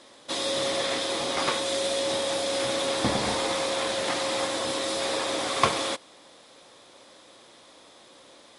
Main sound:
vacuum cleaner